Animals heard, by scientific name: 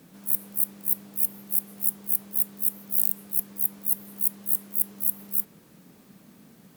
Zeuneriana abbreviata